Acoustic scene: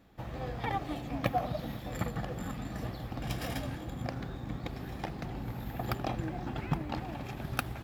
park